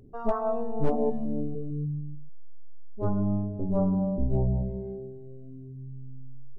dun dun dun synth
a request for a "dun-dun-dun" in fm synth. Felt like trying it out with FM synth.
electronic, fm, tones, dun, synth